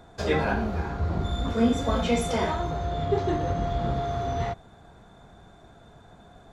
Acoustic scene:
subway